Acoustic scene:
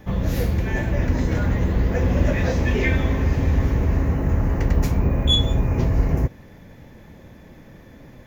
bus